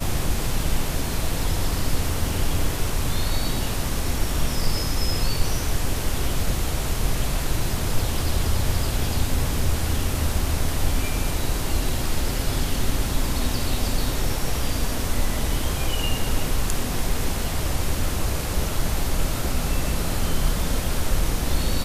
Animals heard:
Black-throated Green Warbler, Hermit Thrush, Ovenbird